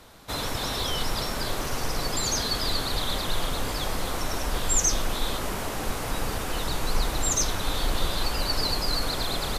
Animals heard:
Green-tailed Towhee, Mountain Chickadee, Mountain Quail, Yellow-rumped Warbler